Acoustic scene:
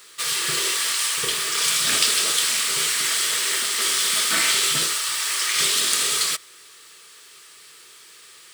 restroom